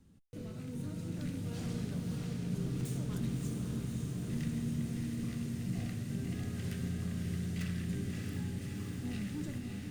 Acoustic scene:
cafe